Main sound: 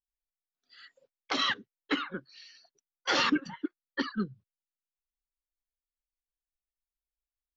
cough